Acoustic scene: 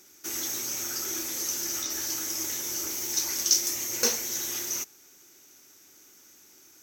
restroom